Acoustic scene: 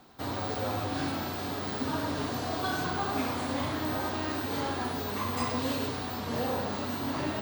cafe